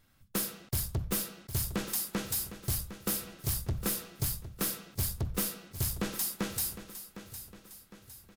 11-8 beat b ext
A drum pattern in 11/8 time. Decided to make an entire pack up.
08, 11-08, 11-8, 8, full, kit, pattern, real, sounds